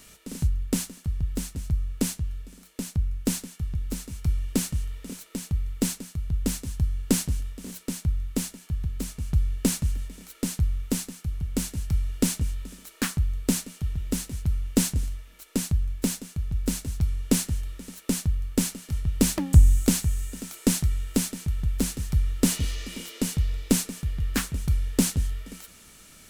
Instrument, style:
drum kit, afrobeat